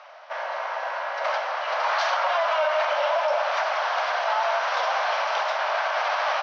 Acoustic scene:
subway